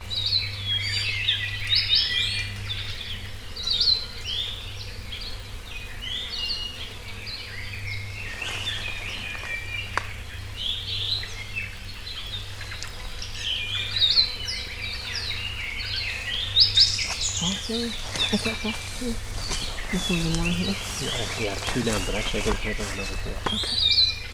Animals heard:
Apapane, Hawaii Akepa, Iiwi, Red-billed Leiothrix